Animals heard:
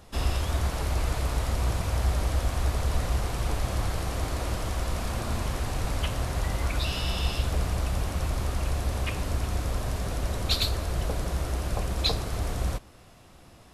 Red-winged Blackbird